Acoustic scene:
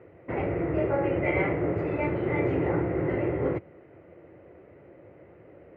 subway